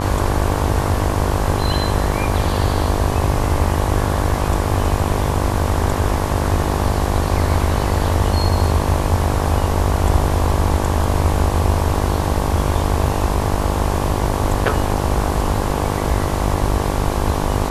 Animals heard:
Eastern Towhee